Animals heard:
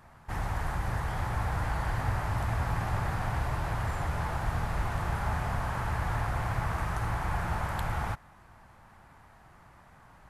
unidentified bird